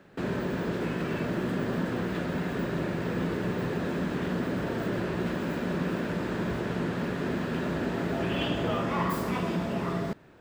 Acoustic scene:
subway station